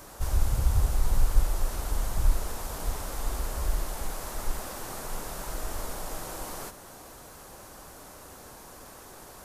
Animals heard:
Golden-crowned Kinglet